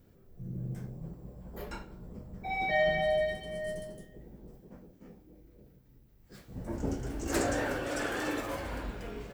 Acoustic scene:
elevator